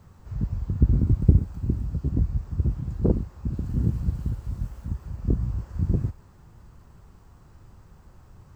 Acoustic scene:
residential area